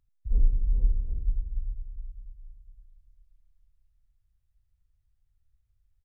something like a drum with air effect